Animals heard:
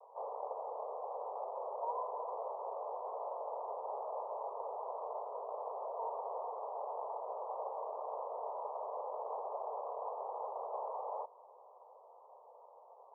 Eastern Wood pewee, Ovenbird, Red-eyed Vireo